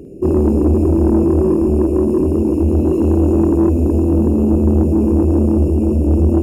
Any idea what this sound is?
Chorus Low Note
This is a few takes of myself layered and pitched down with some reverb added, be sure to give a link if you make anything, I'd love to hear it!
Have fun :)
low, old, hum, church, song, deep, Chorus, people, reverb